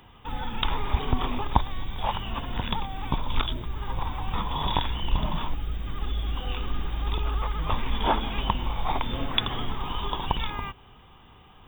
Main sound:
mosquito